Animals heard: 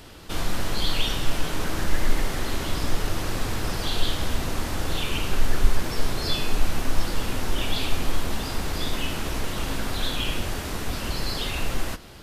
American Robin, Red-eyed Vireo